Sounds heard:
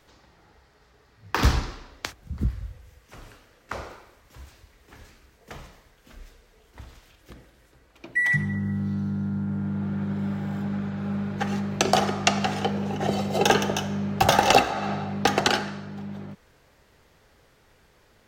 cutlery dishes, door open close, footsteps, microwave